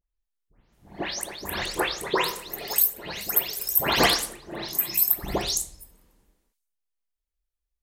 opening doors
On recording you will hear the door open with the big keys. Recorded on basement.
basement, doors, key, keys, lock, opening